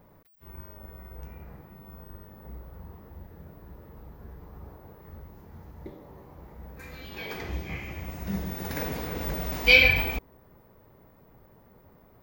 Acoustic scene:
elevator